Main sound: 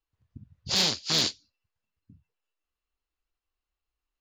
sniff